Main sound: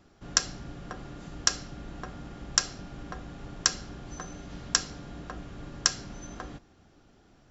valve